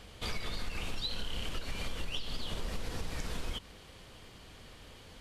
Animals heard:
Apapane, Hawaii Elepaio